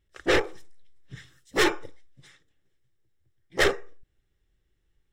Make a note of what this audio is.
Medium-sized dog barking.